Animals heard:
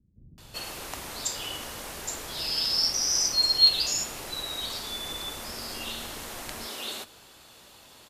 Black-capped Chickadee, Black-throated Green Warbler, Red-eyed Vireo